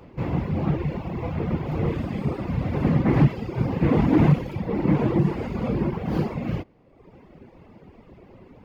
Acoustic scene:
subway